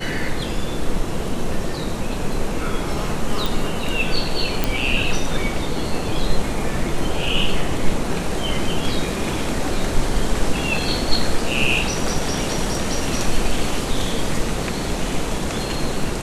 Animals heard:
Apapane, Iiwi